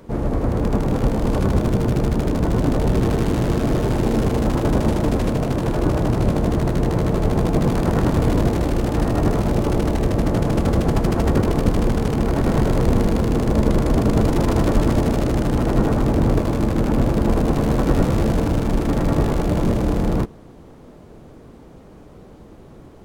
Fragment of a score compiled using time stretched household sounds, overlaid and effected to achieve sympathetic, overtones and undertones.
Audacity and a Macbook Pro.
drone, soundscape, score, rattle, effect, ambient, bass, ambiance, deep, pad, suspence, atmosphere, stutter, backdrop, dark, medium, pulse, sci-fi